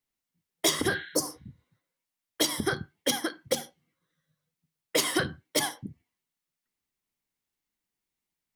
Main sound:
cough